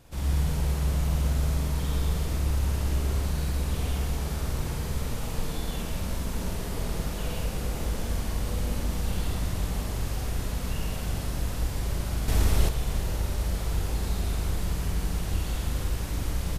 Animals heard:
Blue-headed Vireo